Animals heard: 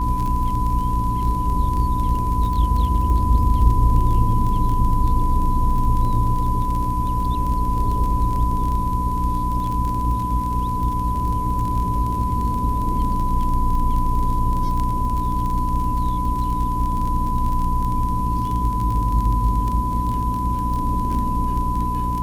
Erckel's Francolin, Eurasian Skylark, Hawaii Amakihi